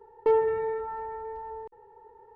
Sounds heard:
piano, keyboard (musical), musical instrument, music